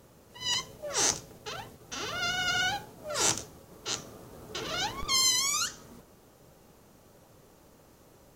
Wooden Door Squeaks
A collection of sounds from my squeaky bedroom door that I recorded.